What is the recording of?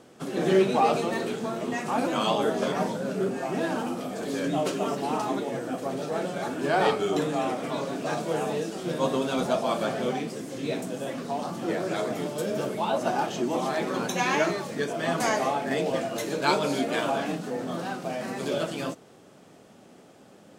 Restaurant sounds. My iPhone left sitting on my table for 1:31 in a family restaurant in St. Petersburg Florida USA the evening of June 7, 2012. My egg plant was very good, thank you. LOL.
dining, dishes, eating, field-recording, people, people-talking, restaurant-sounds, silverware, voices